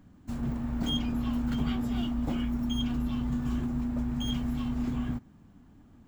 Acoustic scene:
bus